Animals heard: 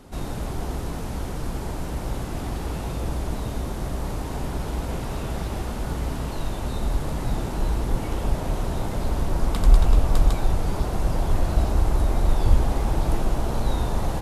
Red-winged Blackbird